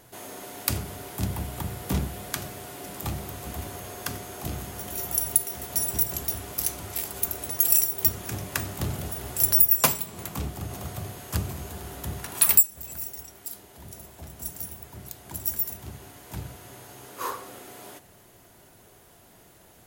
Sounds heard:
keyboard typing, keychain, vacuum cleaner